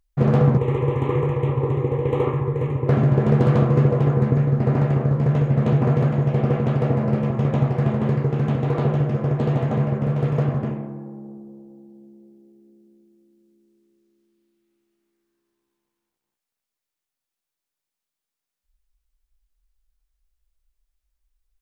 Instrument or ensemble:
timpani